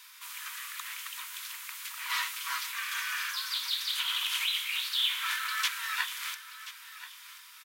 Karhut syövät ja murisevat / Bears eating and growling in a zoological park, brown bear. Spring, birds in the bg.
Karhut syövät, tuhinaa ja maiskutusta, tassuttelua lumessa. 40" alkaen voimakkaampaa ääntelyä, mylvimistä ja murinaa. Lopussa tassuttelua. Taustalla vähän alkukevään lintuja, hyvin vähäistä vaimeaa liikennettä.
Paikka/Place: Suomi / Finland / Ähtäri (eläinpuisto)
Aika/Date: 22.04.1975